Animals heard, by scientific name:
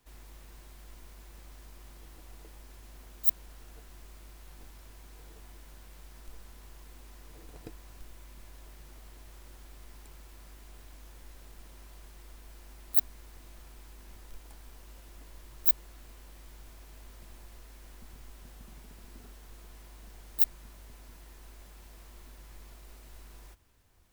Phaneroptera falcata